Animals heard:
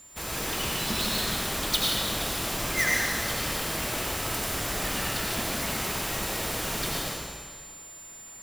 African Black-headed Oriole